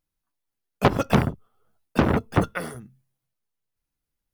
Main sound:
throat clearing